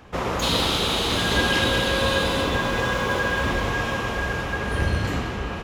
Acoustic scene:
subway station